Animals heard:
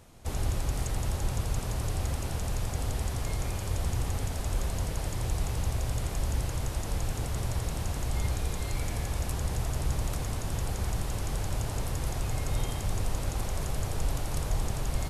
Blue Jay